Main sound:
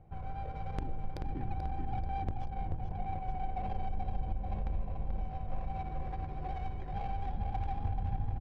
mosquito